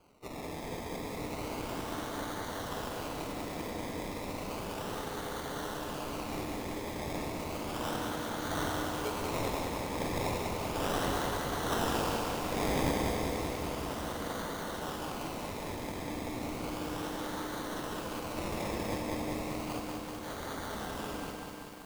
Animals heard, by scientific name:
Myrmeleotettix maculatus